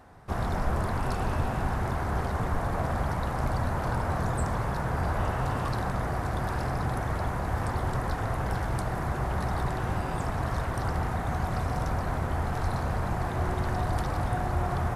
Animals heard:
Tufted Titmouse